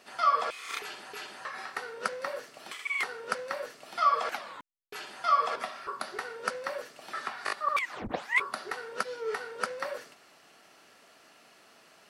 - REC 190bpm 2020-08-23 02.24.09
amen, beats, breaks, drum